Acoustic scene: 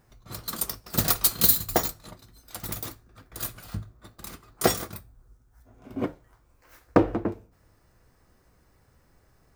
kitchen